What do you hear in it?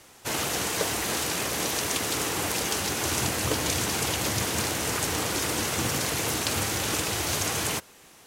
LOUD - Dual Mic'd - Heavy Rain from Grimbergen with Possible Thunder
A heavy downpour in Grimbergen, Belgium. There may be some thunder in there..
Heavy-Rain, Rain-Storm, Natural, Ambient, Thunder, Rain, Rainstorm, Nature, Loud, Heavy, Belgium, Grimbergen, Ambience, Storm